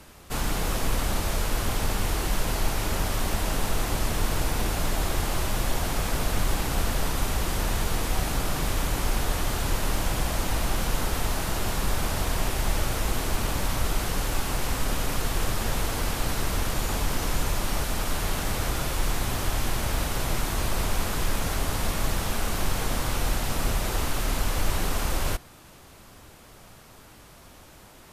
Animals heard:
Brown Creeper